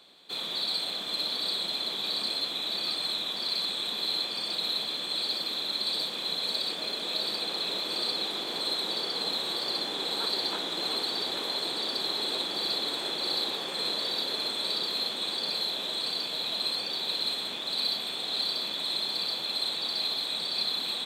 20160415 night.calm.12
Cricket chorus, some frog calls can also be heard. Audiotechnica BP4025, Shure FP24 preamp, PCM-M10 recorder. Recorded near La Macera (Valencia de Alcantara, Caceres, Spain)
calm, crickets, field-recording, insects, nature, night, peaceful, spring